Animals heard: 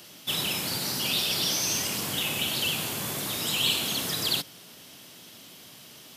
Black-throated Blue Warbler, Black-throated Green Warbler, Eastern Wood pewee, Ovenbird, Red-eyed Vireo